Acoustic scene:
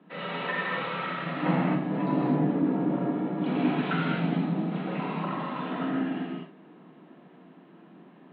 kitchen